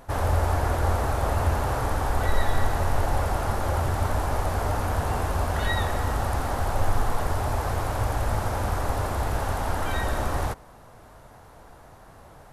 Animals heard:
Ring-billed Gull